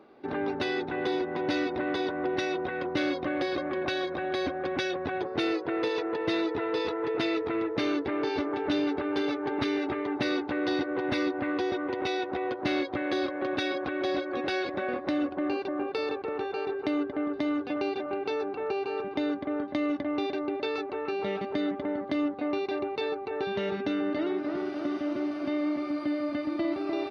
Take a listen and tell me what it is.
race in space
atmospheric song, played by electric guitar, using delay. temp 100, side 4\4.